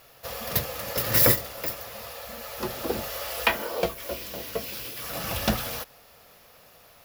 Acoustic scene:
kitchen